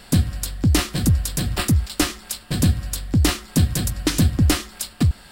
Drumloop 96BPM - En marcha
This is a beat I made more than ten years ago (oh my god, how time flies!). "En marcha" is a way to say in my native language (Spanish) "let's go". I chose this name because this beat inspires me a lively attitude to go forward. And funny (because the 'swing' or 'shuffle').
This drumloop is a mix between a variation of a famous Jungle beat and some basic drum elements.
Hope you enjoy it!